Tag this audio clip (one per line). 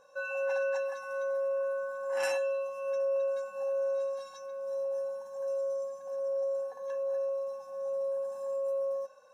Buddhist
bell
bowl
Singing-bowl
Singing
Meditation